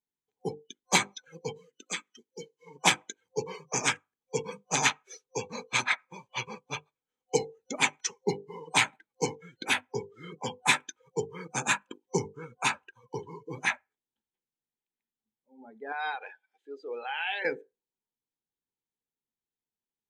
Tribal-esque percussion beat. Strange chanting/breathing beat - all done with my vocals, no processing.